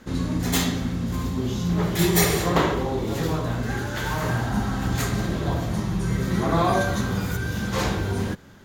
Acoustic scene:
restaurant